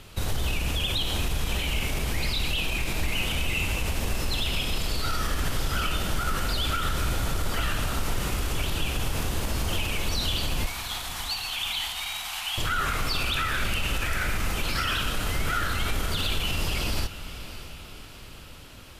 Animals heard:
American Crow, Black-throated Blue Warbler, Black-throated Green Warbler, Eastern Wood pewee, Red-eyed Vireo, Rose-breasted Grosbeak, Tufted Titmouse